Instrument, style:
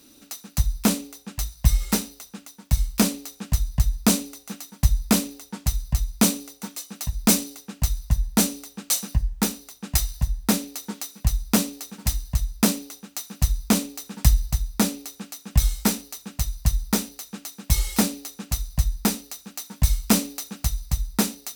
drum kit, funk